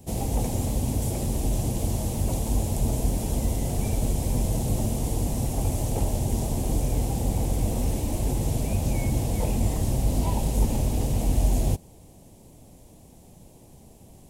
Rain3 in Tallinn
Recording by my Neumann TLM102 inside room, near opened window
Weather, Rain, Wind